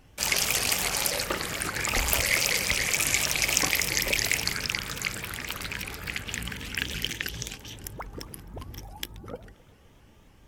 Pouring water into electric teapot